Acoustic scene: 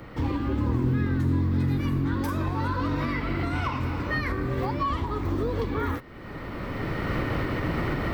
park